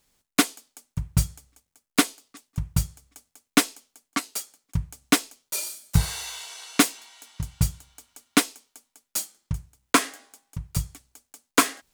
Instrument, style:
drum kit, rock